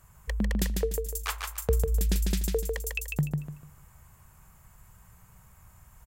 70 bpm drum loop made with Hydrogen
electronic, beat